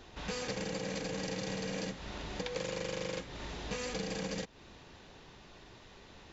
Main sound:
slide rail